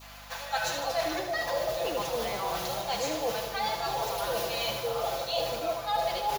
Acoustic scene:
restaurant